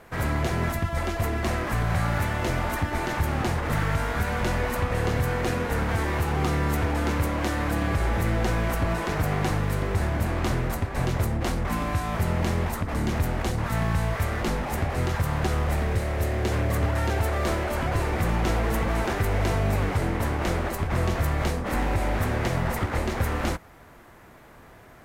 Fresh from my Zoom R8 to you. Hard Rock Loop 120 BPM key of E.